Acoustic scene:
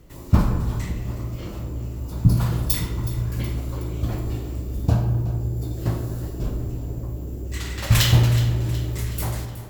elevator